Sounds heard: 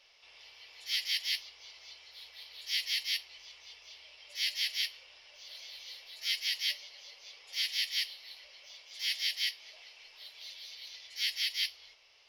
insect, wild animals, animal